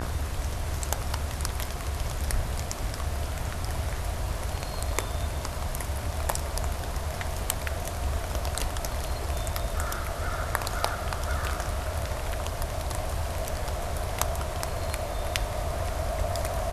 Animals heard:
American Crow, Black-capped Chickadee